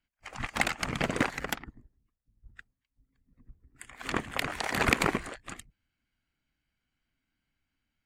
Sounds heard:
crumpling and crinkling